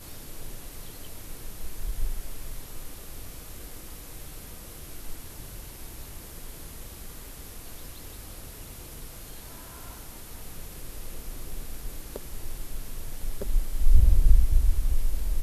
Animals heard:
Eurasian Skylark, Hawaii Amakihi